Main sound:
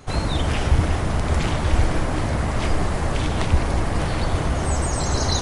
bird chirp